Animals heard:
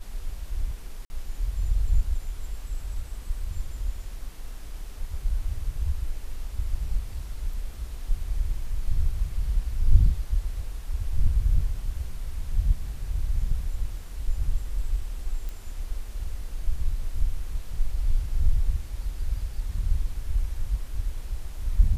Golden-crowned Kinglet, Yellow-rumped Warbler